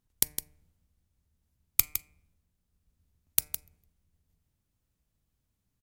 switch turn twist light switch on, off
turn, light, twist, off, switch